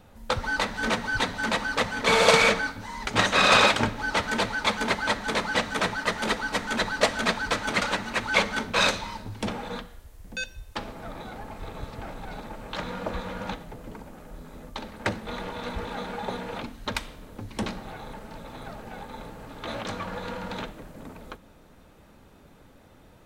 Printer from am PC